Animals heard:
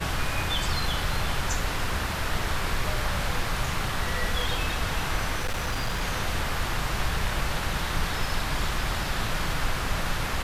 Black-throated Green Warbler, Hermit Thrush